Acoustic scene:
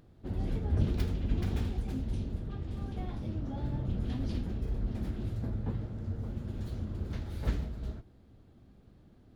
bus